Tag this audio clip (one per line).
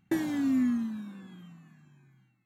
powered
machine